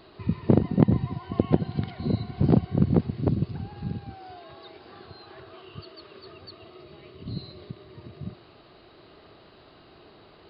Standing in the middle of the Kilauea Iki Crater in Volcanoes National Park, listening to the reflections of peoples’ voices bounce off the crater walls. This recording is too windy for use in production, but can be used for research.
Recorded on 31 December 2012 with a Zoom H4. Light edits done in Logic.